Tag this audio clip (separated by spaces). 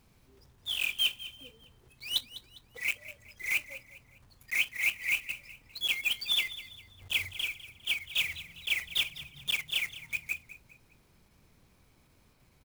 Crisp Field-Recording Bird